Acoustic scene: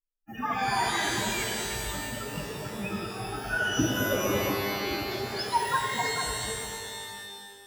park